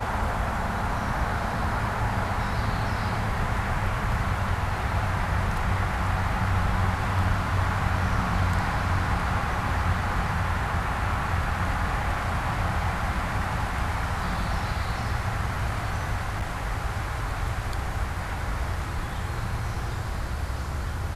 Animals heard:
Common Yellowthroat